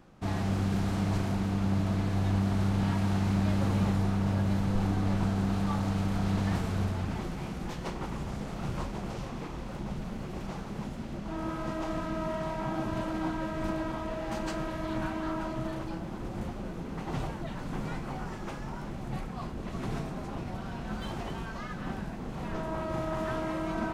Thailand passenger commuter train open air on board thai chatter walla start stop travelling various, facing door for balanced track movement and loud engine5
Thailand passenger commuter train open air on board thai chatter walla start stop travelling various, facing door for balanced track movement and loud engine
Thailand, chatter, passenger, onboard, walla, train, commuter